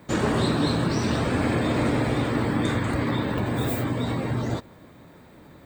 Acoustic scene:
residential area